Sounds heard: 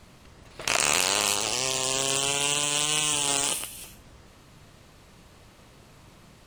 fart